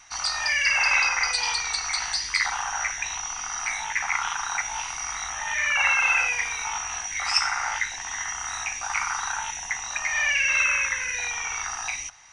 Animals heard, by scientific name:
Dendropsophus minutus, Dendropsophus nanus, Leptodactylus podicipinus, Phyllomedusa sauvagii, Physalaemus albonotatus